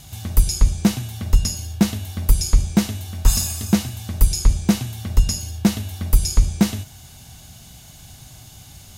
TIG New Wave 125 Tijo Loop
From a song in an upcoming release for Noise Collector's net label. I put them together in FL. Hope these are helpful, especialy the drum solo and breaks!
new-wave, acoustic, break, realistic, 125bpm, drums, beat, drumloop, loop, track